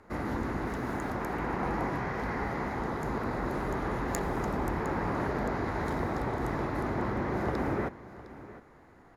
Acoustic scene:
street